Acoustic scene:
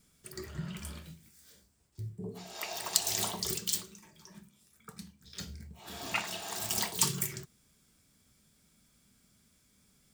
restroom